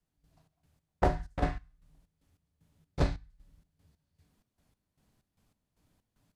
Banging the outside of a large plastic barrier that is usually filled with water while hanging the DS-40 with it's strap down through a 2 inch port and recording from the interior. Try that with a boom mic...